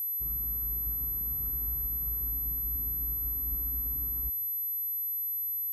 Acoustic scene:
car